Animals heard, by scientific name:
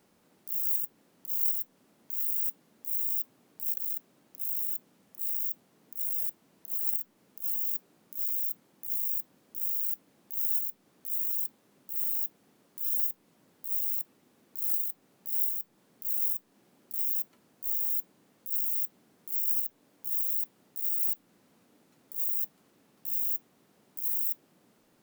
Pseudosubria bispinosa